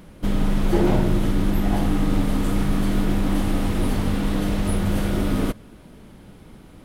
A simple elevator ride between 4 floors: Doors closing, cabin moving, stop, doors opening. Recorded with a Zoom H2N in X/Y stereo mode.